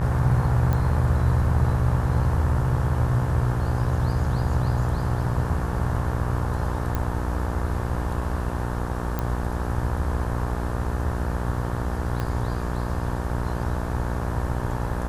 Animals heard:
American Goldfinch